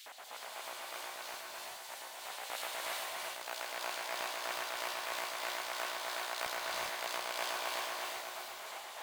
Recording direct to drive and slightly processed with Cool Edit 96 using an old telephone pickup used for recording phone calls. When placed near a source of electromagnetic radiation it produces sound. Moving around my PC monitor.
interference, monitor, pickup